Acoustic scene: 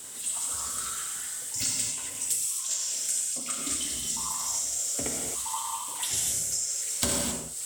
kitchen